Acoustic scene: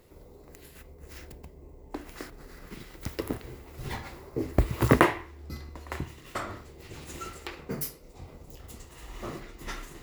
elevator